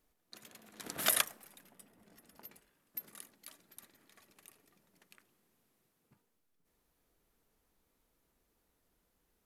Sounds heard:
bicycle, vehicle